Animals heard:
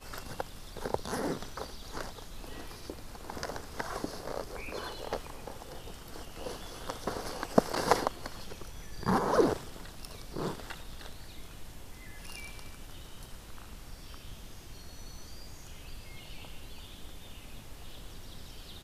American Robin, Black-throated Green Warbler, Eastern Wood pewee, Ovenbird, Red-breasted Nuthatch, Wood Thrush